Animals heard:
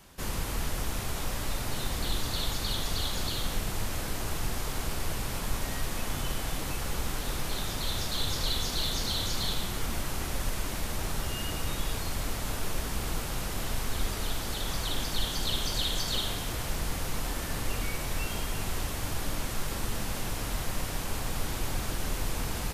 Hermit Thrush, Ovenbird